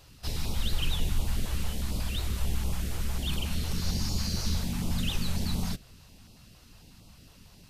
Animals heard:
Indigo Bunting, Red-eyed Vireo, Unknown